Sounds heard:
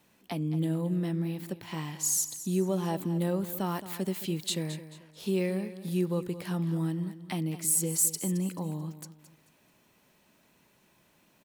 female speech and woman speaking, speech, human voice